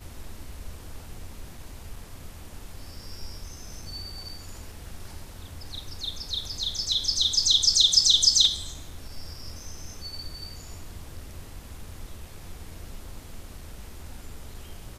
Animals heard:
Black-throated Green Warbler, Ovenbird